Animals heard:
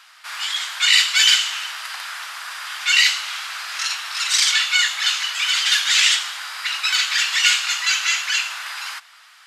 Crimson-fronted Parakeet